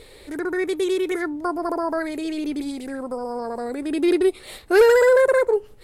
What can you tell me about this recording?
A burbling sound.
bubbling, burble, burbling, drowning, under-water